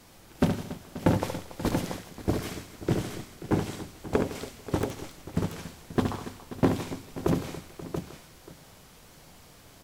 concrete 15a darkshoes walk
Walking on concrete: dark shoes. Recorded with a ZOOM H2 in a basement of a house, normalized with Audacity.
footsteps, shoes